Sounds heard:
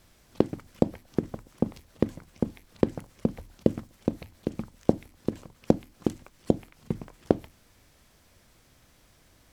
run